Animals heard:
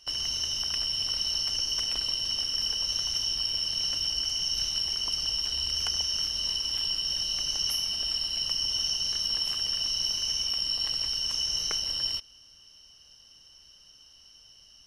White-eared Ground-Sparrow